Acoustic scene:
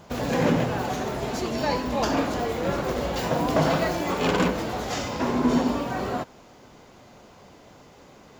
crowded indoor